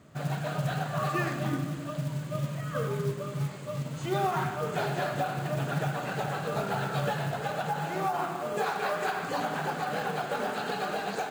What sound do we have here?
This is the result: Equalized, spatially widened, and noise floor'd.